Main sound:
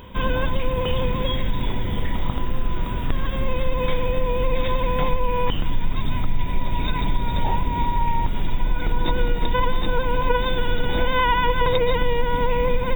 mosquito